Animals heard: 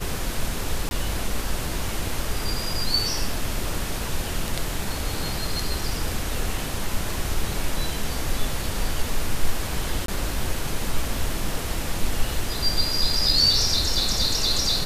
Black-throated Green Warbler, Hermit Thrush, Ovenbird, Red-eyed Vireo, Yellow-rumped Warbler